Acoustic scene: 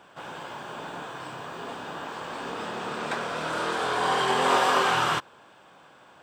residential area